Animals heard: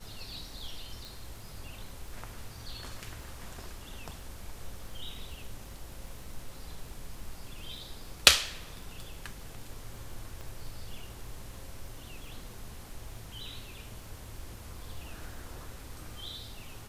Blue-headed Vireo, Ovenbird, Red-eyed Vireo